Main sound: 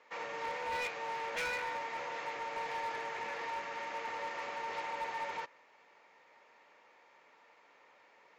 slide rail